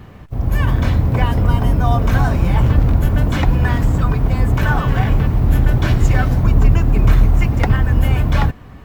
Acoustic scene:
car